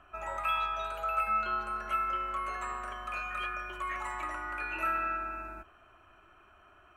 A music box from Vienna
saga, lullaby, home, box, music, children